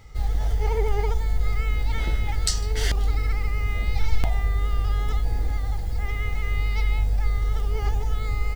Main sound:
mosquito